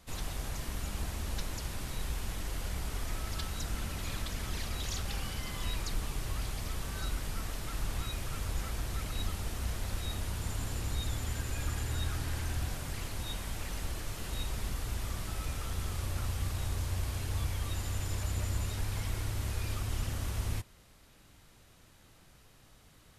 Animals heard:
Pygmy Batis